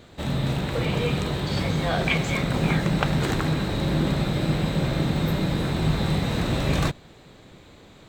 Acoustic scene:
subway station